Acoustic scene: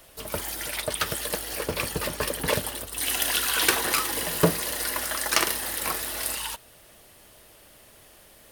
kitchen